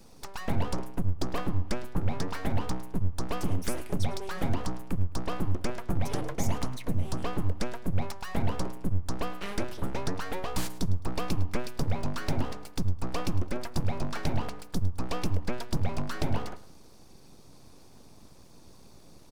Dance Countdown
When can we dance again?!
Uses this amazing vocal sample from Audiophile_Kingsbury:
Although, I'm always interested in hearing new projects using this sample!
countdown, dance, electronic, emergency, minimal, music, percussion, robot, techno, voice